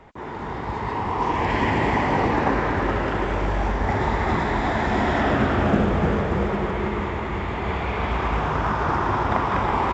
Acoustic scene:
street